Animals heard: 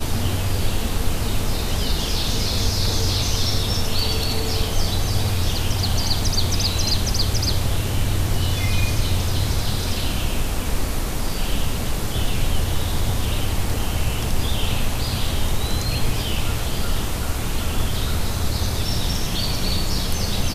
American Crow, American Robin, Eastern Wood pewee, Indigo Bunting, Ovenbird, Red-eyed Vireo, Wood Thrush